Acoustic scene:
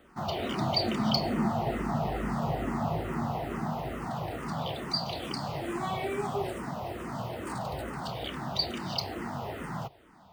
residential area